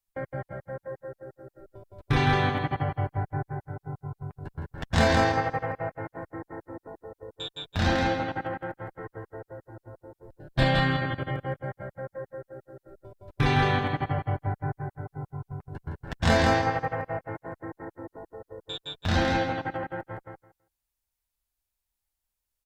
Guitar Loop Track 1
Guitar loop 85bpm. Edited in Acid. Chords: C G Am F
85bpm, acoustic, guitar, loop, rhythmic